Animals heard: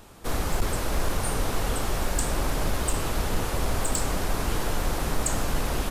Eastern Chipmunk